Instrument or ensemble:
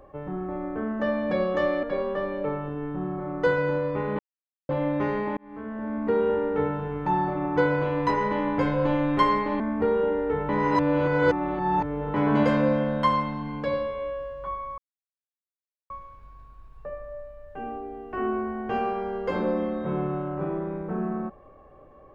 solo piano